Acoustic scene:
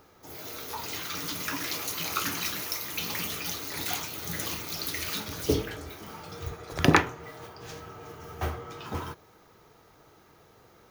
restroom